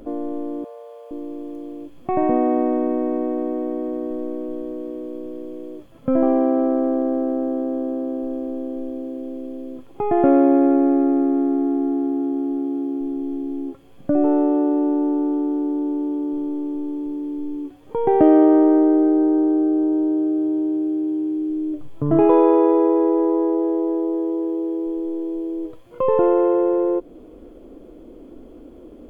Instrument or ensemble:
electric guitar